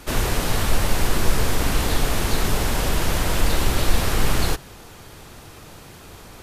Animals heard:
Unknown